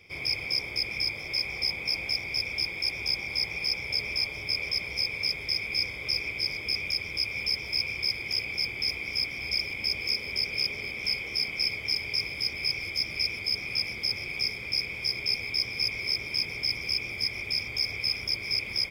sherman 29aug2009tr13
california, crickets